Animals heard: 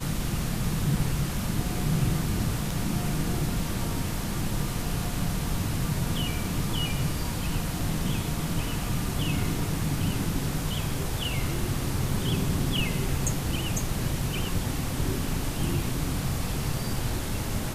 American Robin